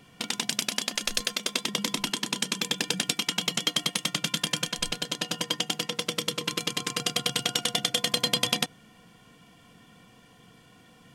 Bird Rattle
ZOOM H4 recording of a toy that involves a toy bird on a spring bobbing its head down a thin metal pole.